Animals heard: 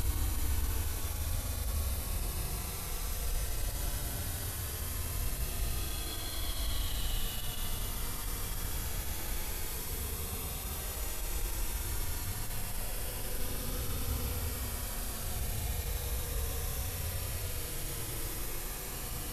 Eurasian Skylark, Hawaii Amakihi, House Finch